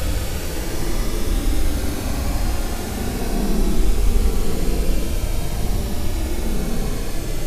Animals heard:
Dark-eyed Junco